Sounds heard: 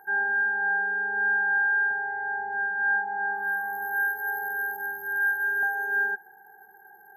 organ, keyboard (musical), musical instrument, music